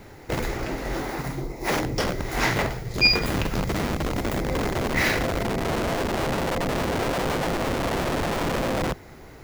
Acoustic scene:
elevator